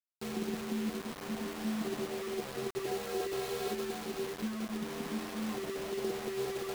dark atmosphere
ambient, dark-atmosphere, dub-step, fx, techno